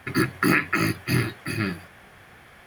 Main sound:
throat clearing